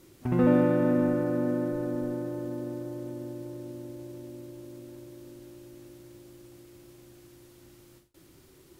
Tape El Guitar 13
Lo-fi tape samples at your disposal.
collab-2, guitar, mojomills, el, vintage, tape, Jordan-Mills, lofi, lo-fi